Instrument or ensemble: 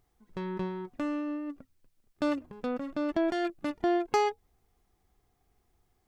acoustic guitar